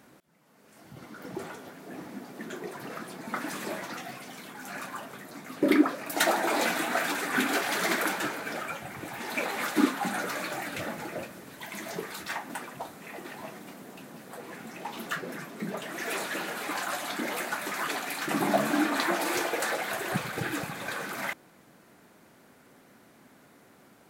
Sea waves in a cave
I climbed down a narrow rock cave to record the eerie sounds of waves and water pouring in and out of the cave. It seems like it's never exactly the same sound. Good for setting ambiance in a cave for your treasure hunting pirate movie or audiobook.
ambient, italy, Sardinia, rocks, beach, wave, hollow, sea, field-recording, water, cave, nature, foley, ambiance, Mediterranean